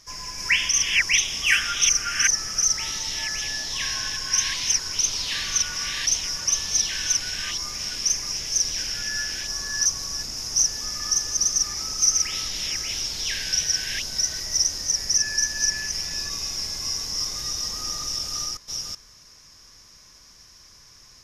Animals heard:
Black-capped Becard, Black-faced Antthrush, Buff-breasted Wren, Dusky-capped Greenlet, Gray Antbird, Hauxwell's Thrush, Screaming Piha, Thrush-like Wren, unidentified bird